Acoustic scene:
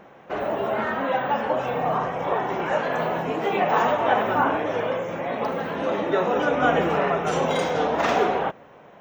cafe